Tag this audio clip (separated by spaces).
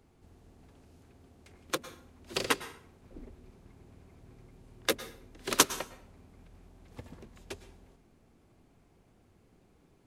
driving-car park-drive shifting-car